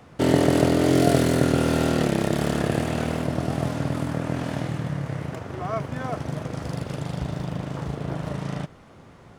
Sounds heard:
motorcycle, motor vehicle (road), vehicle